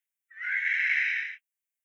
An avian monster, or something else entirely.
Recorded into Pro Tools with an Audio Technica AT 2035 through the Digidesign 003's preamps. Some pitch shifting and layering.
bird, monster, growl, avian, beast, roar, creature, monstrous